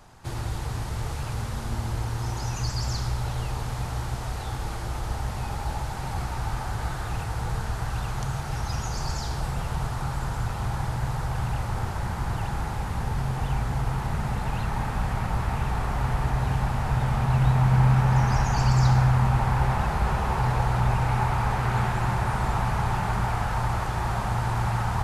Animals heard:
Chestnut-sided Warbler, Red-eyed Vireo